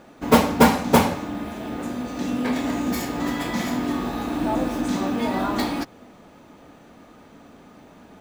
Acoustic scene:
cafe